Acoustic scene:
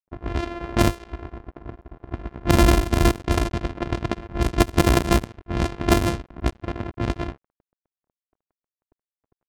residential area